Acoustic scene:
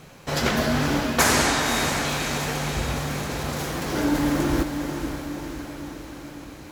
subway station